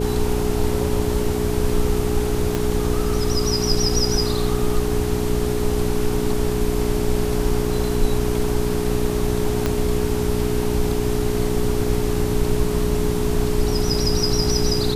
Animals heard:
Black-throated Green Warbler, Common Loon, Yellow-rumped Warbler